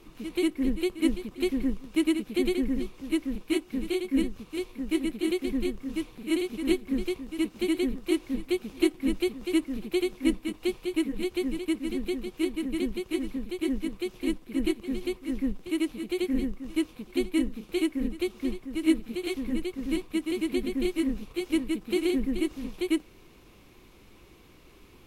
hyperprocessed elena sennheiser vocal